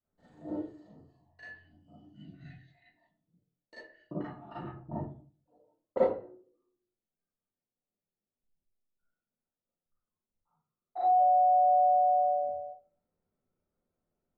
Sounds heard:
bell ringing, cutlery dishes, running water